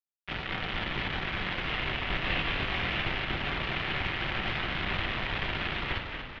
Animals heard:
Great Crested Flycatcher